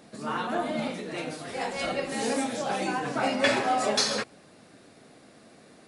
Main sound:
speech